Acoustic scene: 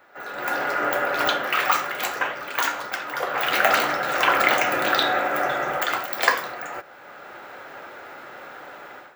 restroom